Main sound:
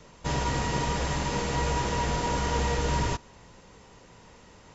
fan